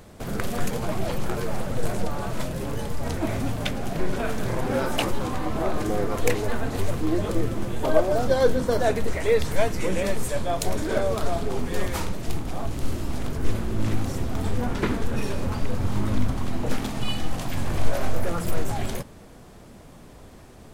Marrakesh Street Ambience 4
Street ambience in Marrakesh
ambience, ambiance, city, marrakesh, marrakech, general-noise, soundscape, field-recording, ambient